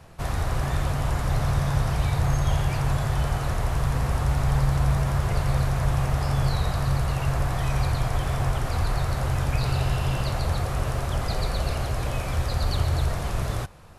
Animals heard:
American Goldfinch, Red-winged Blackbird, Song Sparrow